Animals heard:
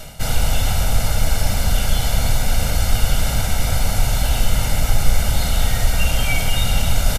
Blue-headed Vireo, Hermit Thrush